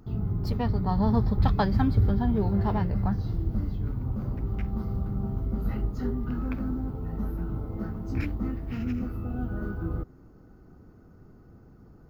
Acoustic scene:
car